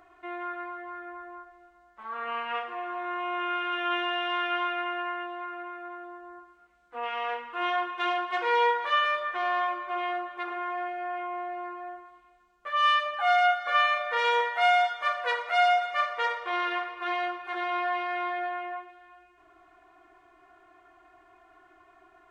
Last Post 3
A stereo recording of a bugler rehearsing the Last Post in a hall.Mixdown from two recordings, both of which had a squeaky self closing door noise present.This version was submitted in response to a request to remove traffic rumble. Zoom H2 front on-board mics.
commemoration, military, ultimate-sacrifice